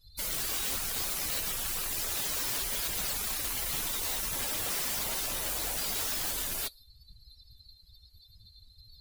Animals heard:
Eurasian Skylark, Hawaii Amakihi